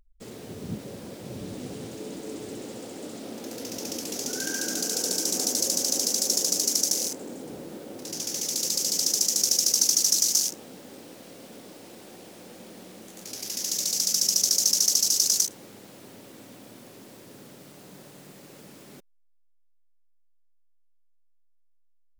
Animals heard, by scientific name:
Chorthippus biguttulus